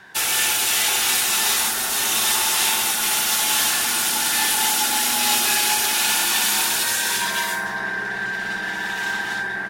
circular saw at a construction site
* circular saw for cutting stone on a construction site
* ambient noise: birds, voices, construction site
* distance to source: ~8m
* height above source: ~5m
* Post processing: none
* microphone: Samson C01
* cables: 2x 6m Sommer SC-THE Stage 22, Hicon Connectors
circular-saw, construction, construction-machine, construction-site, cutting, saw